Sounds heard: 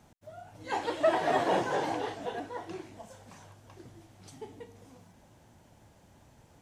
crowd, laughter, human group actions, human voice